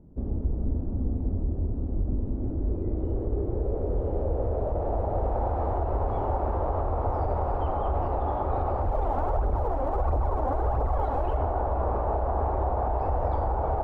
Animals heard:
Gray Catbird, Red-winged Blackbird, Wood Thrush, Yellow-bellied Sapsucker